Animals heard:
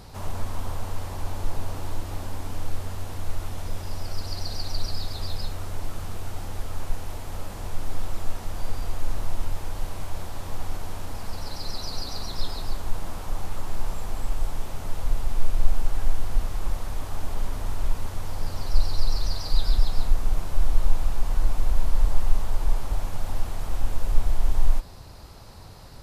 Black-throated Green Warbler, Golden-crowned Kinglet, Yellow-rumped Warbler